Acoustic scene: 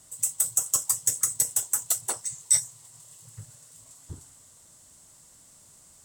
kitchen